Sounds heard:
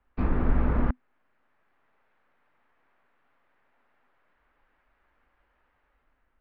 finger snapping, hands